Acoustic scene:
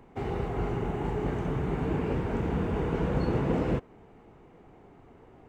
subway